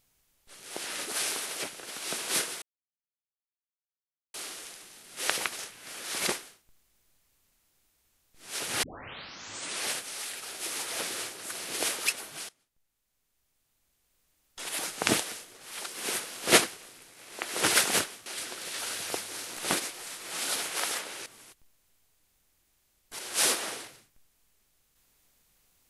Clothing Rustle Acrylic